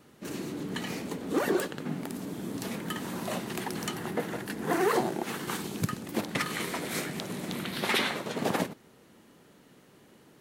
Students finishing their coffees and packing up after a long, hard study session.